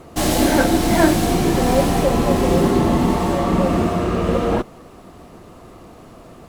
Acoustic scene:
subway